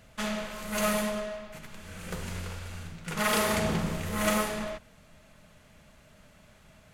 14 Moving school desk
Moving school desk
desk, school